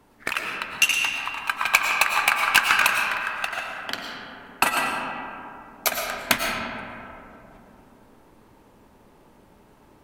opening mono
i opened a tin
open, sound, tin